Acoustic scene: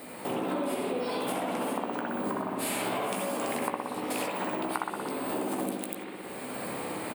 bus